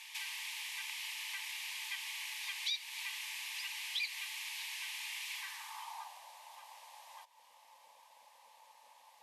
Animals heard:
Erckel's Francolin, Hawaii Amakihi